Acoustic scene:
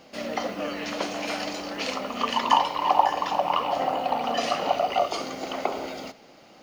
restaurant